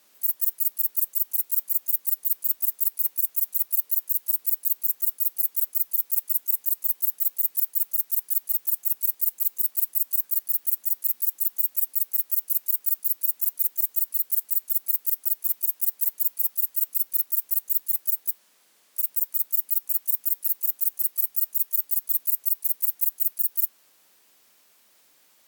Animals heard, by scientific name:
Sepiana sepium